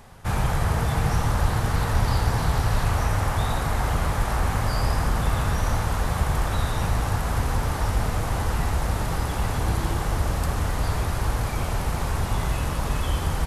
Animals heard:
Gray Catbird